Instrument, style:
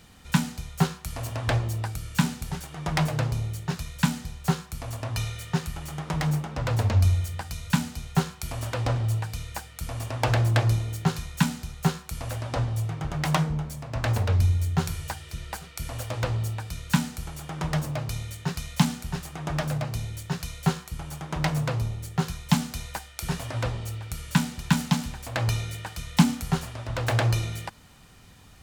drum kit, latin